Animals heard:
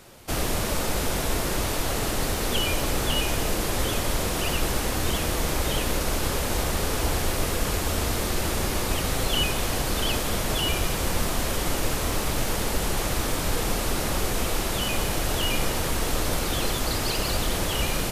American Robin, Yellow-rumped Warbler